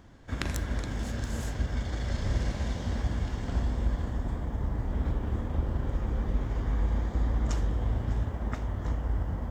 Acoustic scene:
residential area